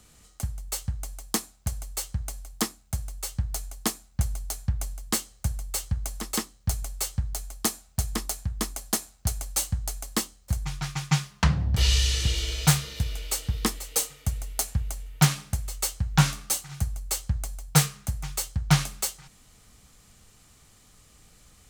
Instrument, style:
drum kit, latin